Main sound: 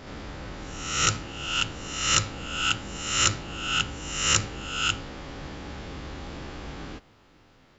valve